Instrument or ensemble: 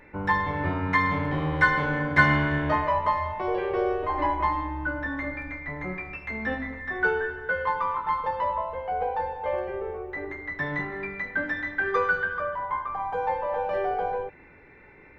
solo piano